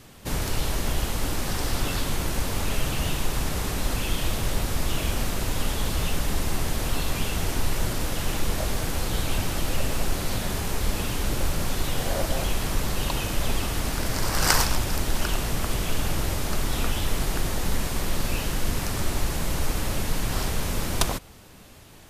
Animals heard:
Red-eyed Vireo